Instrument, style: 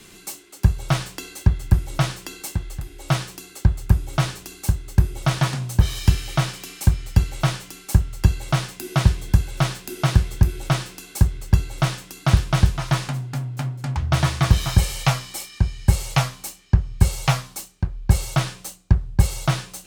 drum kit, jazz